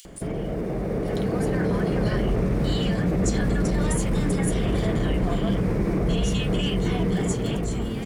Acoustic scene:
subway